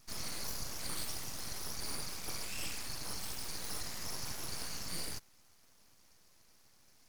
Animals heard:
Black-faced Antthrush, Buff-throated Woodcreeper, Dusky-throated Antshrike, Spot-winged Antshrike